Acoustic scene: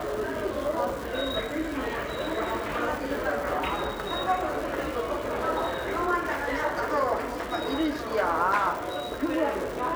subway station